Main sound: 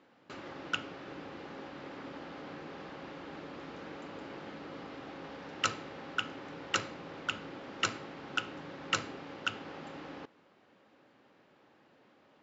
valve